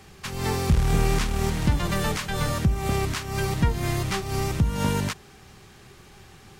A free edm song for you to use for whatever you want.
house, electronic, music, dub-step, techno, rave, free, trance, glitch-hop, electro, club